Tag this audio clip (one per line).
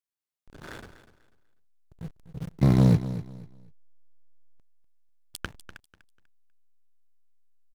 burp
male
reaction
voice